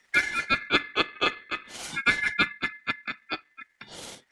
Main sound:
laughter